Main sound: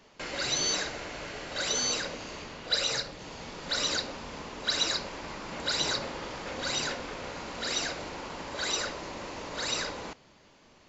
slide rail